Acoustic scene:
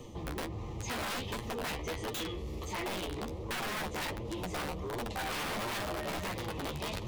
bus